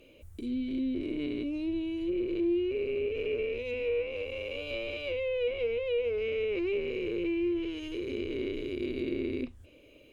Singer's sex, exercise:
female, scales